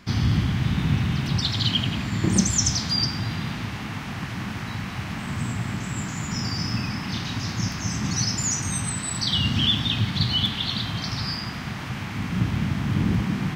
Thunder and rain in a valley in germany hesse mai 2018
Silent ambiance with bird calls rolling thunder and upcoming rainfall.
Also raintrops from trees and a nearby house and a short time with a cat meow.
A steam is some meters in the back.
Recorded with the mixpre-3 from Sound Devices and the Sennheiser MKH 8020 stereo pair in a special ortf setup.
Very natural an warm sound.